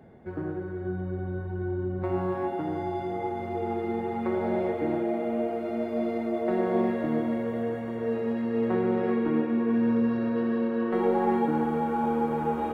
Not To Notice
ambience, ambient, atmosphere, atmospheric, calm, chill, deep, drone, electronic, experimental, meditation, melodic, music, pad, relax, soundscape, space